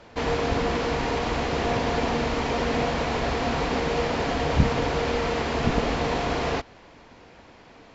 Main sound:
fan